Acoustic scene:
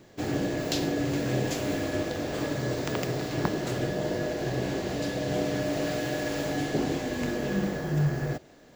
elevator